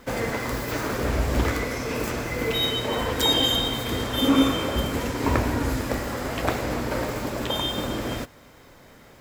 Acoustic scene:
subway station